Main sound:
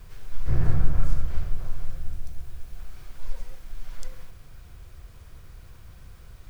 mosquito